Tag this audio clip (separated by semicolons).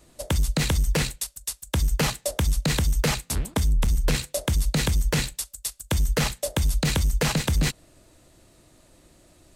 dance; breaks; big; funk; beat